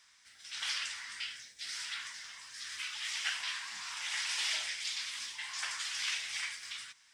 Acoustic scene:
restroom